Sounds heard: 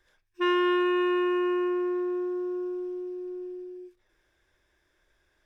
wind instrument and woodwind instrument, musical instrument, music